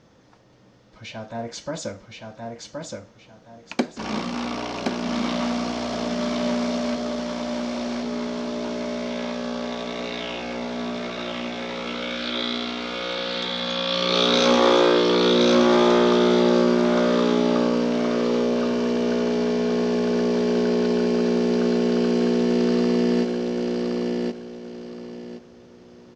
Brewing Espresso
This is a recording of espresso being brewed
This recording has not been altered.
Signal Flow: Synco D2 > Zoom H6 (Zoom H6 providing Phantom Power)
breville, brew, espresso, brewing